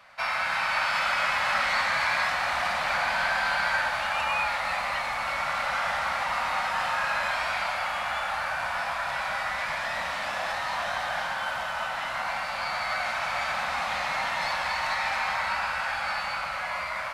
For my 666th upload, here's something rather chilling - several hundreds of people screaming. Created by stitching together nearly 200 of my own recordings of roller coaster screams at Disney's "Expedition Everest". I took the result and pasted it in reverse for added discomfort. Reduced frequencies below 500Hz due to the roller coaster rumbling. A lot of unfortunate cicada clutter in the higher ends, but should probably blend well with other screaming sounds.
An example of how you might credit is by putting this in the description/credits:
And for more awesome sounds, do please check out my sound libraries or SFX store.
The sound was recorded using a "Zoom H1 recorder".
Originally recorded on 9th and 10th August 2017, and edited together in Audacity on 15th March 2018.